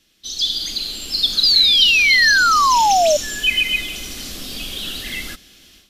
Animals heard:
Ovenbird, Red-eyed Vireo, Swainson's Thrush, Winter Wren, Wood Thrush